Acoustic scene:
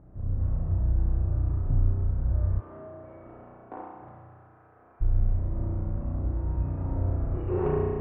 car